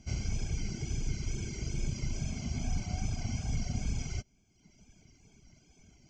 Made this Serum patch and used it to create the sound of a spaceship flying by. The results can be found in this pack.
I uploaded this source material before panning and distortion, so you can build your own fly-by. If you want the same distortion settings, just add Tritik's Krush plugin, use the init patch and turn up the Drive to about 60% and Crush to 30%, adjust to taste. Automate the Drive parameter to get that rocket exhaust sound!